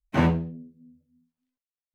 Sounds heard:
bowed string instrument, musical instrument, music